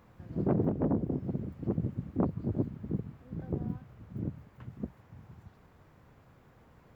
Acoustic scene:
residential area